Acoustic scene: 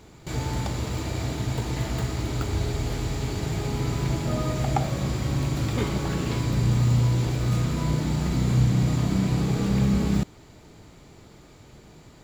cafe